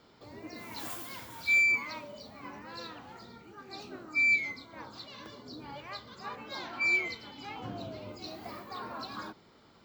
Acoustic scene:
residential area